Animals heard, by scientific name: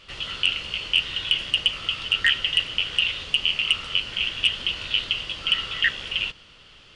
Boana bischoffi, Elachistocleis bicolor, Scinax perereca, Sphaenorhynchus surdus